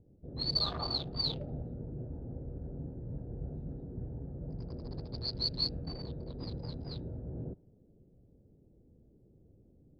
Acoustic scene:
park